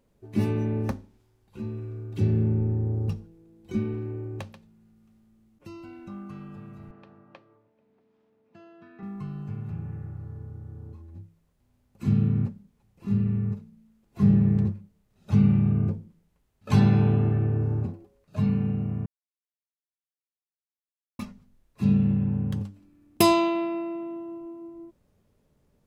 Acoustic guitar thrum
Making noises on the guitar.
jingle, thrum